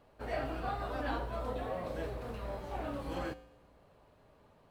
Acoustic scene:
cafe